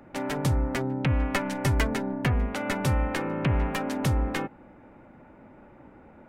Nodens (Field Song)
This is a short loop made for a video game. A relaxing but lighthearted piece that I imagined for a menu screen or on a field/park/cutscene of some sort. It doesn't strike me as something suitable for motion, but it is available for any use.
game, music, sample, video